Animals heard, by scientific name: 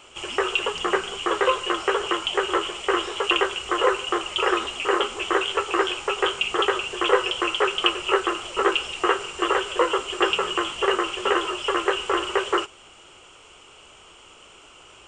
Boana faber, Physalaemus cuvieri, Sphaenorhynchus surdus